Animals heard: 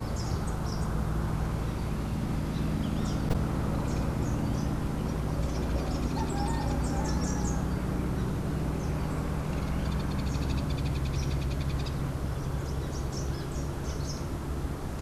Hoffmann's Woodpecker, Rufous-capped Warbler